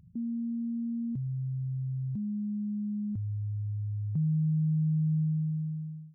MAIORE Cédric 2015 2016 closeEncounters
Five synthetic sounds of 2 octaves with a different balance (except for the last one). Fading out for the last note wich is more longer and one octave under.
Typologie : N’’
Masse : Groupe de sons, groupe tonique (5 accords)
Timbre harmonique : Terne, constant
Grain : Parfaitement lisse
Allure : Régulière, continue
Dynamique : Abrupte
Profil mélodique : Scalaire, notes découpées